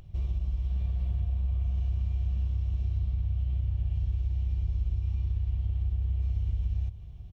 Room tone for a corridor in a science fiction movie. Various drones processed in Samplitude.
fiction, room